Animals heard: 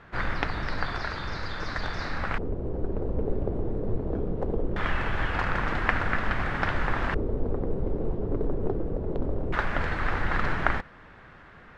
Ovenbird, Veery